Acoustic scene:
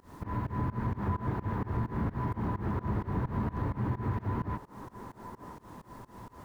car